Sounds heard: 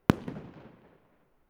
fireworks, explosion